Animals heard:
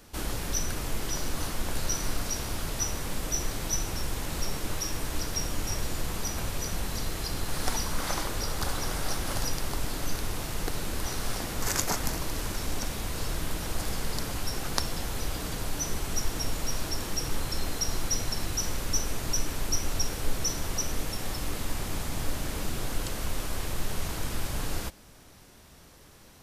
Red Squirrel